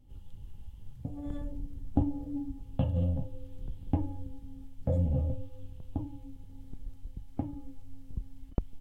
I attached a contact mic to a large metal pylon that holds a floating dock/walkway in place. This is the sound of these two things scraping together as the water moves them about. Recorded with a Cold Gold contact mic into a Zoom H4. Unfortunately there is some noise as the result of the contact mic moving slightly, not too bad though.